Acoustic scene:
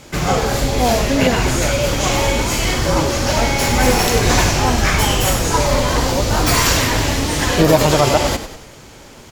restaurant